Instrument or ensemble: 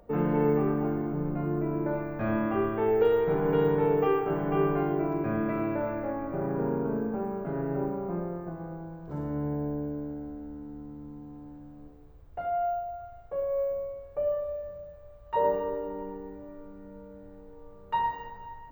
solo piano